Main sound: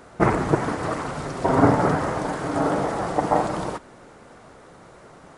thunder